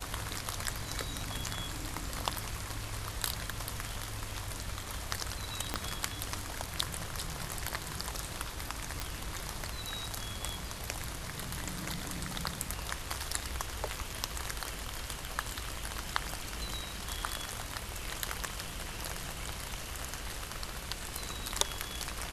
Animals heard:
Black-capped Chickadee